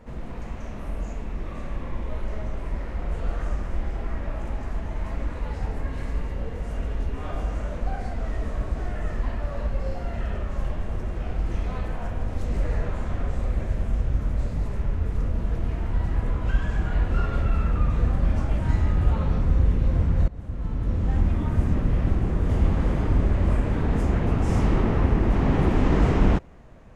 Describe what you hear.
Subway Platform Noise with Train Aproach and Stop
station, under-ground, new-york, city, approaching, nyc